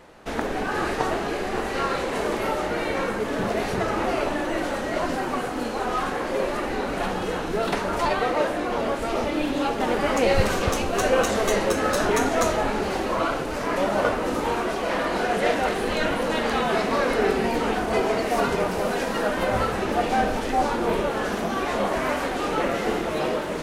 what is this
Traditional Farmers market in middle fall season in small town in meat section